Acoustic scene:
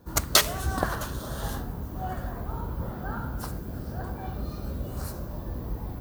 residential area